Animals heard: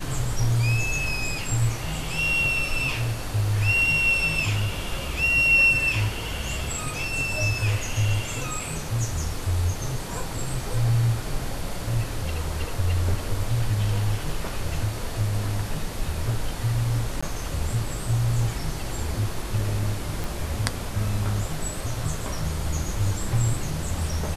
Andean Emerald, Yellow-headed Caracara